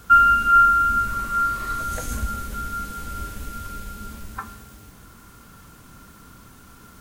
a multisample pack of piano strings played with a finger
fingered, piano, strings, multi